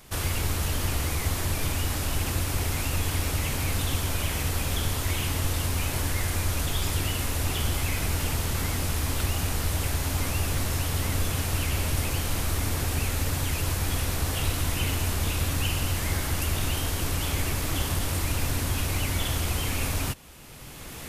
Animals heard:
Black-headed Grosbeak